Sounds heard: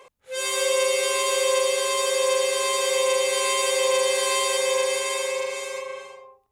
harmonica, musical instrument, music